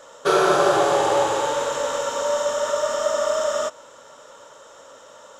breath grp shk1 tmty1
Just some examples of processed breaths form pack "whispers, breath, wind". This is a granular timestretched version of the breath_group_shocked1 sample.
air, granular, noise, tension, wind, shocked, shock, suspense, breath, processed